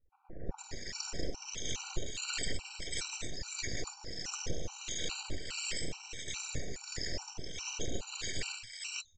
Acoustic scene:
kitchen